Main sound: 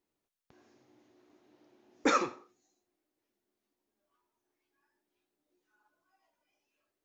cough